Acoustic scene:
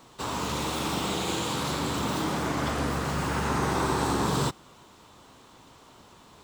street